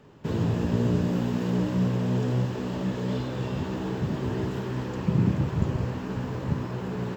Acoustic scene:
residential area